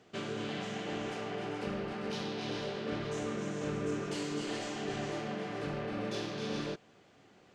120 Bold plucks in fume
a processed rhythm loop accident